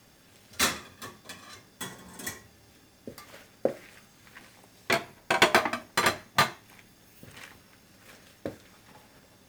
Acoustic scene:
kitchen